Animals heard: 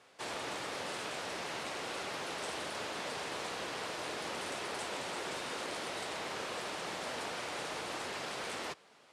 Orange-crowned Warbler